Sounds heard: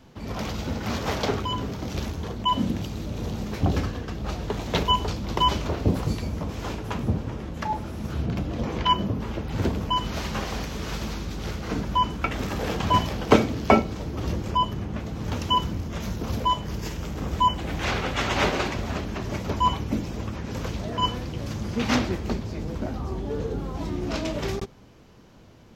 bell ringing